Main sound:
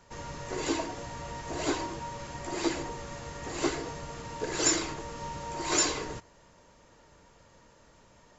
slide rail